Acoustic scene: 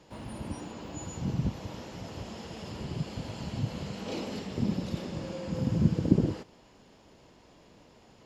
street